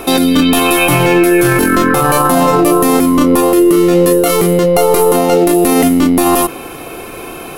Loop 1- awhile away
A loop i created from another creation of mine.
Here is the original creation by JCG Musics USA
alternative, loop, music